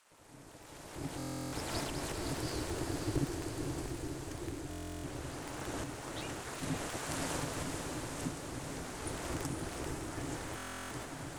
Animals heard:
Hawaii Amakihi